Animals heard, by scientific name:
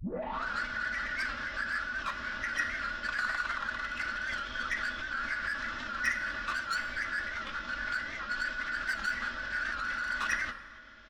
Boana bischoffi, Sphaenorhynchus surdus